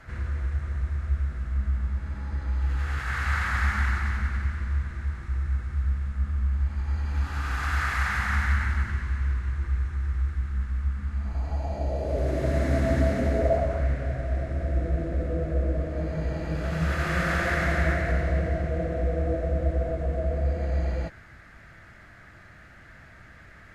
Dark Ambience
A dark eerie drone made by messing around in Audacity with paulstretch.
ambience, ambient, anxious, atmosphere, creepy, dark, drama, dramatic, drone, haunted, scary, sinister, spooky, suspense, thrill